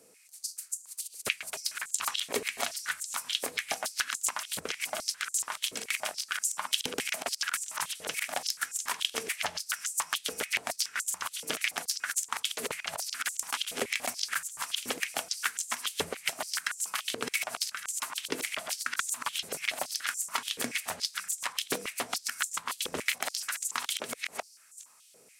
Tribal Drum Pattern 2
A "tribal" style drum track that could be used for games/film/remixes/etc.
GEAR: Tama kit and various percussion instruments.
TEMPO: 110 BPM (tracked to a click, but not pushed to the grid)
TIME SIGNATURE: 3/4